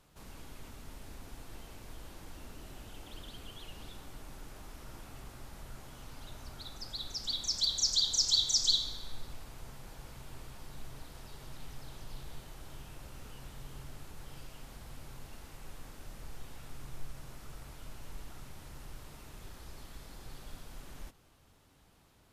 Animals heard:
Common Yellowthroat, Ovenbird, Purple Finch